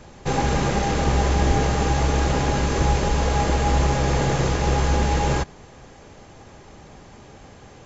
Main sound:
fan